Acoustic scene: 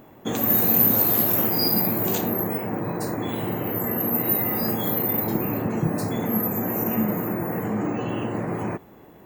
bus